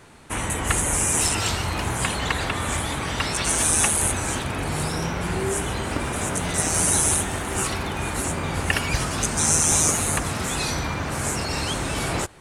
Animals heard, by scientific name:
Yoyetta cumberlandi